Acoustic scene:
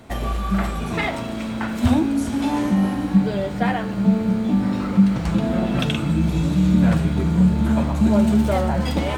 crowded indoor